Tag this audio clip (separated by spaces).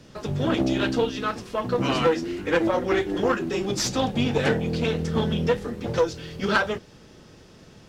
angry argument deadman erny human lofi voice